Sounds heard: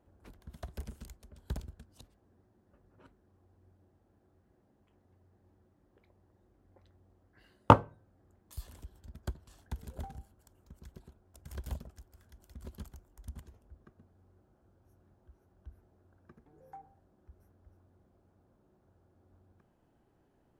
cutlery dishes, keyboard typing, phone ringing